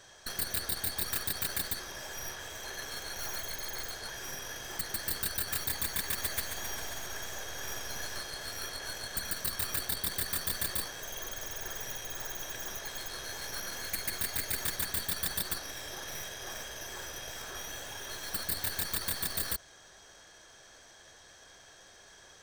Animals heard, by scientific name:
Leptodactylus notoaktites